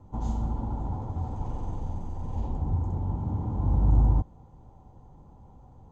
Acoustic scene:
bus